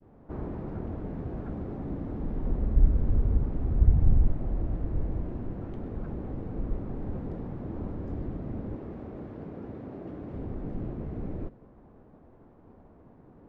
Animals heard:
Canada Goose